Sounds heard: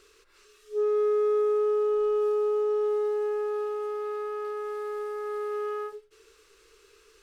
wind instrument and woodwind instrument, musical instrument, music